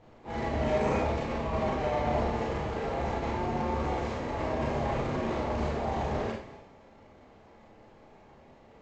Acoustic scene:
subway station